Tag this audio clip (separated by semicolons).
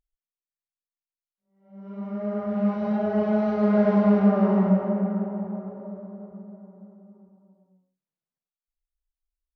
animal; lion-roar; whale